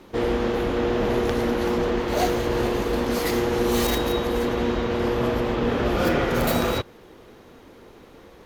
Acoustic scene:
subway station